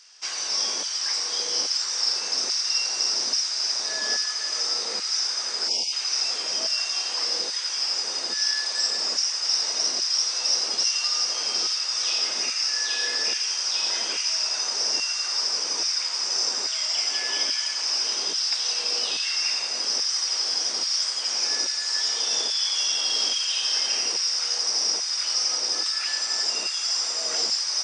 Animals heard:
Blue-headed Parrot, Buff-throated Saltator, Chestnut-winged Foliage-gleaner, Plumbeous Pigeon, Russet-backed Oropendola, Striped Cuckoo, Thrush-like Wren, Undulated Tinamou, White-winged Becard